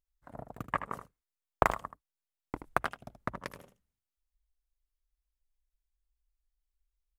Four recordings of rocks rolling down stone stairs. Can be slowed down to sound like larger boulders.
Recorded with a H4n Pro on 12/07/2019.